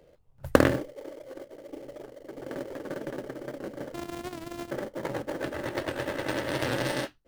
Coin Spin - 5
money, pay, payment, buy, ding, metal, falling, shop, drop, move, finance, coins, coin, dropping, spinning, spin